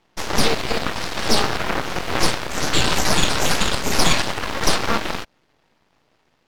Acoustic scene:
park